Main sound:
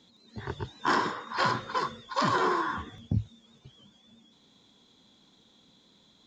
sneeze